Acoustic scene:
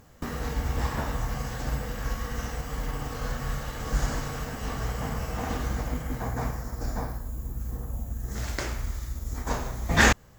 elevator